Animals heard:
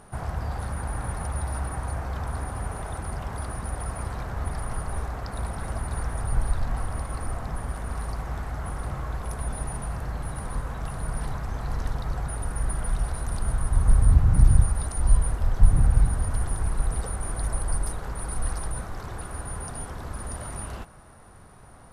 Tufted Titmouse